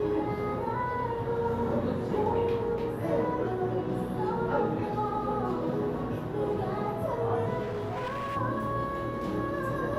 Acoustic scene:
cafe